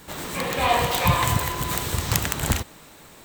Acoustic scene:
subway station